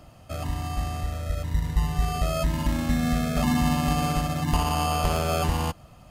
digital carpet
hum and feedback recorded from a stratocaster then tweeked to hell and back. flanger and bitcrusher are the most noticeable effects.
background, guitar, texture